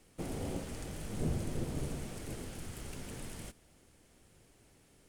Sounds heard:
thunder, rain, water, thunderstorm